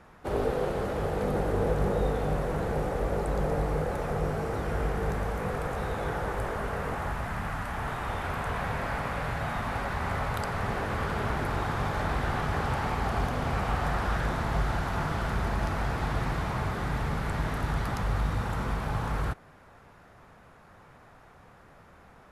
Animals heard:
Blue Jay